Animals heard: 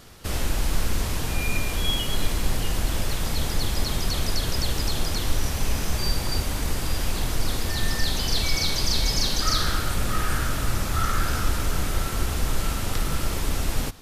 American Crow, Black-throated Green Warbler, Hermit Thrush, Ovenbird